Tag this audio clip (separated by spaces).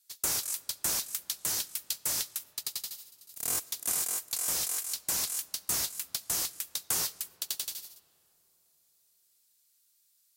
120BPM rhythmic electro electronic